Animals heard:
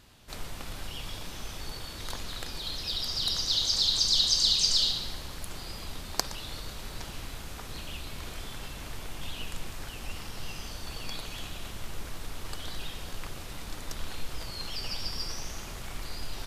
Black-throated Blue Warbler, Black-throated Green Warbler, Eastern Wood pewee, Ovenbird, Red-eyed Vireo, Scarlet Tanager